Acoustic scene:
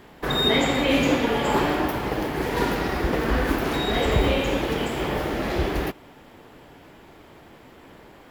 subway station